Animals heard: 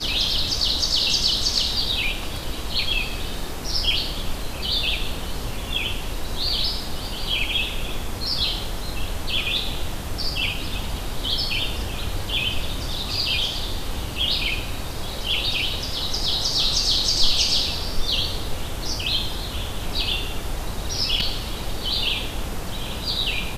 Black-throated Blue Warbler, Ovenbird, Red-eyed Vireo